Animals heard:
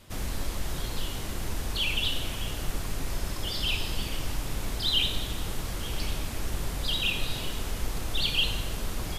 Black-throated Green Warbler, Red-eyed Vireo